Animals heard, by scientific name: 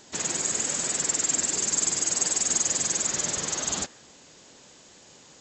Tettigonia cantans